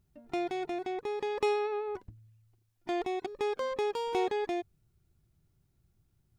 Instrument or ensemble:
acoustic guitar